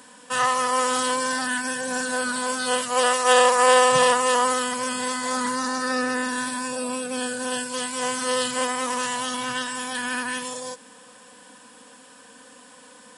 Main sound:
insect buzz